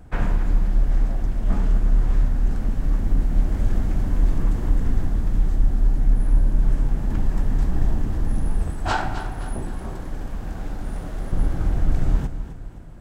20070624 082311 haven vetrek java
On a ferry to Bali in the Harbour at Java, Indonesia.
- Recorded with iPod with iTalk internal mic.
ferry, field-recording, indonesia